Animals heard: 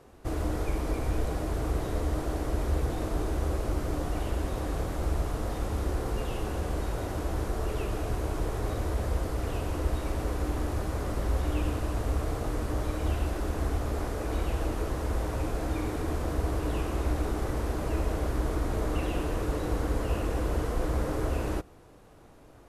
American Robin